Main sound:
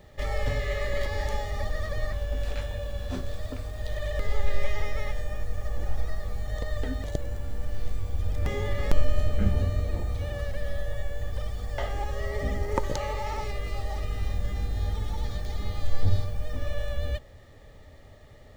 mosquito